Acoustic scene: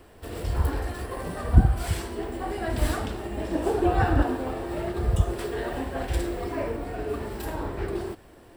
crowded indoor